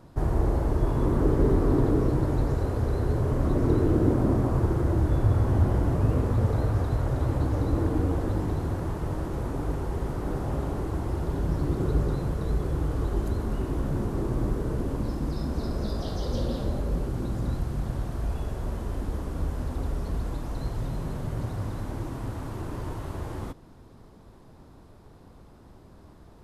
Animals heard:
American Goldfinch, Northern Waterthrush